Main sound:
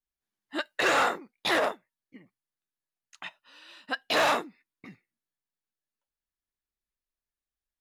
throat clearing